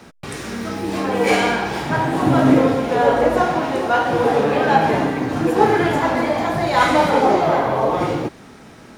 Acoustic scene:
crowded indoor